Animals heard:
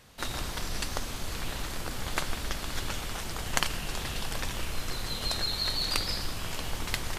Black-throated Blue Warbler, Yellow-rumped Warbler